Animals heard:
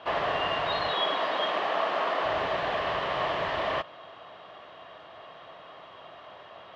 Hermit Thrush